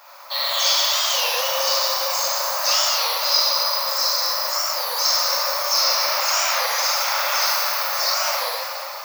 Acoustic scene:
park